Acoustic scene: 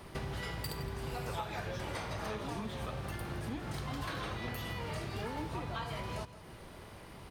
restaurant